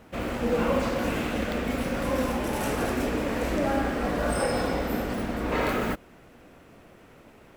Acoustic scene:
subway station